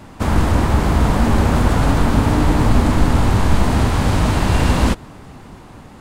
Small yard evening atmosphere in the center of city. Rumble of city. Tall trees. Wind in the upper branches of tree. Noise of leaves. At the end of record some leaves have fallen.
Recorded 2012-09-28 09:15 pm.
XY-stereo, Tascam DR-40